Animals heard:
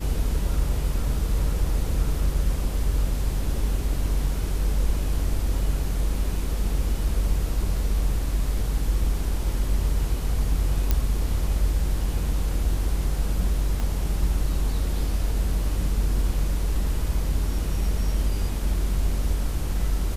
Black-throated Green Warbler, Magnolia Warbler